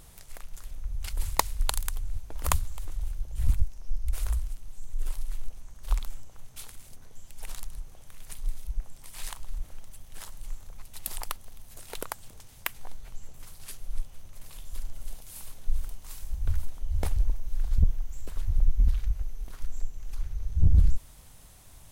footsteps in woods
The sound of footsteps crunching a wooded area. I walked at a casual pace and recorded the underbrush snapping and cracking. Recorded in Georgia at the Blankets Creek hiking and biking area.
crunching, trot, forest, footsteps, zoom, wood, walk, walking, wave, woods, twigs, pace, footstep, hiking, h4n, underbrush